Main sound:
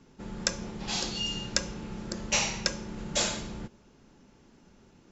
valve